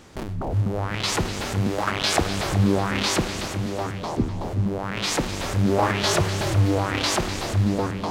some industrial sounding loops created in samplitude, messing around with the filter cut-off to get some nice effects. Fours bars in length recorded at 120bpm
noise, loop, artificial, harsh, 120bpm, filter, industrial